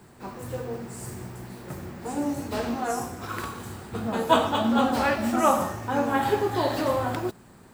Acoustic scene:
cafe